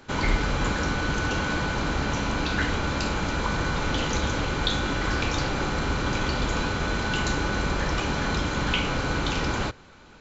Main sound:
pump